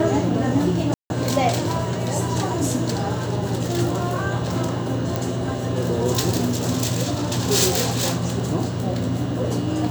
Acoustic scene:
restaurant